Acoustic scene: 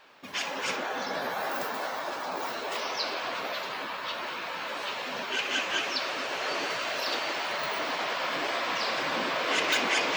park